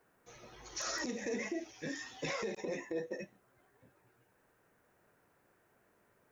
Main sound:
laughter